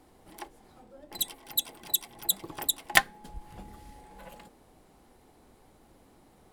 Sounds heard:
mechanisms